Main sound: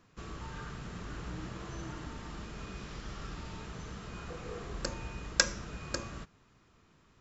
valve